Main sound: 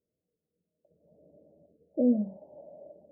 sigh